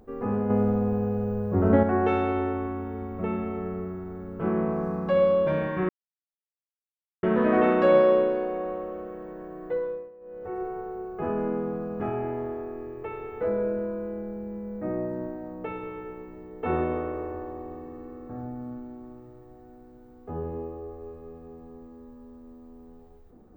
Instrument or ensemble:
solo piano